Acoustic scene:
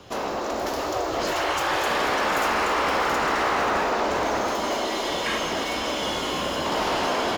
residential area